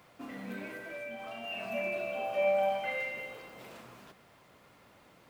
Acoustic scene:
subway station